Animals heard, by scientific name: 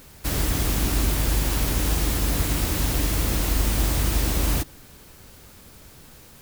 Poecilimon jonicus